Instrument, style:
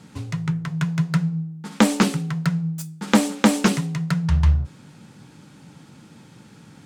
drum kit, neworleans